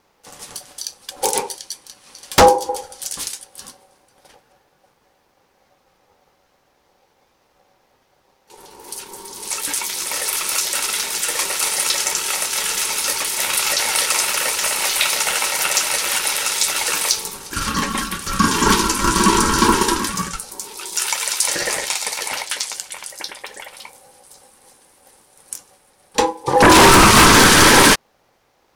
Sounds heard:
running water, toilet flushing